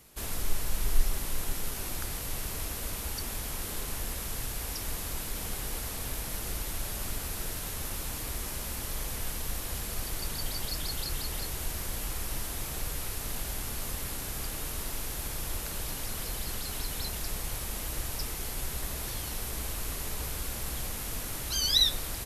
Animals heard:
Hawaii Amakihi, Warbling White-eye